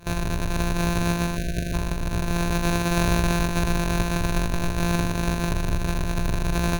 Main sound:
mosquito